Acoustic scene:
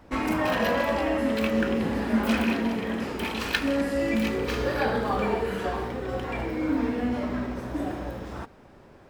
cafe